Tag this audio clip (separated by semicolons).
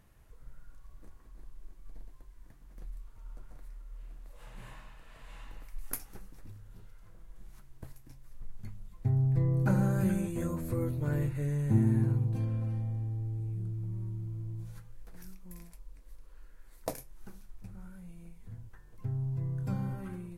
gostj; acoustic; canci; spain; intercultural; filipino-community; own-song; composed; elsodelescultures; punk; casa-asia; english; james; love-song; n; song; barcelona; gates-of-st; classic; key-of-my-heart